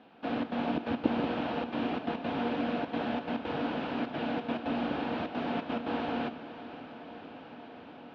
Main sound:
fan